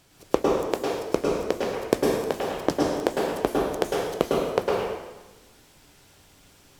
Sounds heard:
run